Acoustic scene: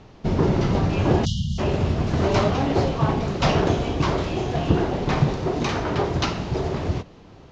subway station